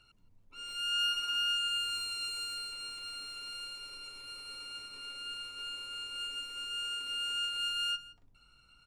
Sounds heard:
bowed string instrument, musical instrument, music